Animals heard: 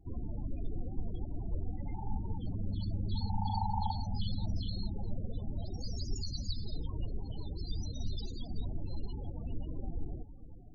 Black-throated Blue Warbler, Chestnut-sided Warbler, Hairy Woodpecker, Ovenbird